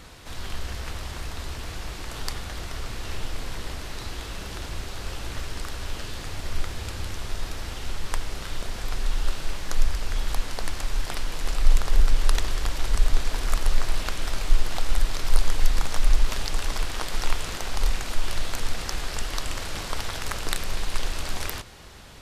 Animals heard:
Red-eyed Vireo